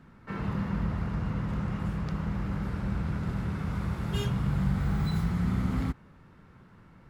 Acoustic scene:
street